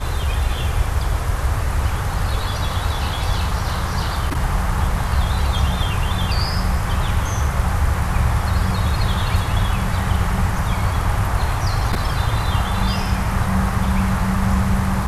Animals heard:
Veery